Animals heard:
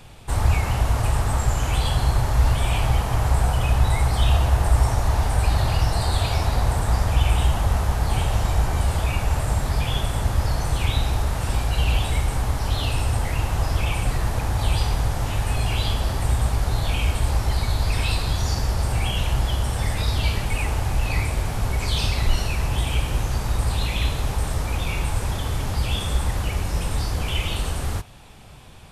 Common Yellowthroat, Gray Catbird, Red-eyed Vireo